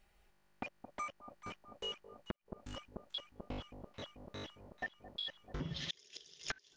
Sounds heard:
running water